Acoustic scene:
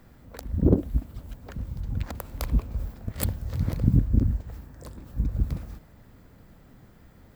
park